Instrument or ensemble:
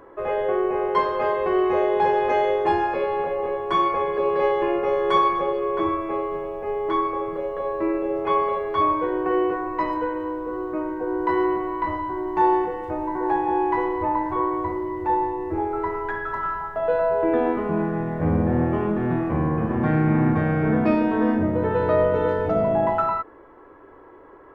solo piano